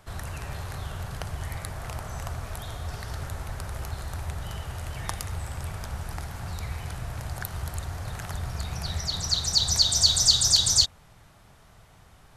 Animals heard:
Gray Catbird, Ovenbird